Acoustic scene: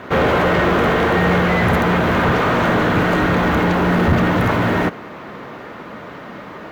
residential area